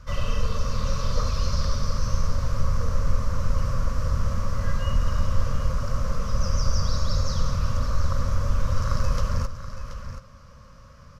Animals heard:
Chestnut-sided Warbler, Eastern Wood pewee, Ovenbird, Wood Thrush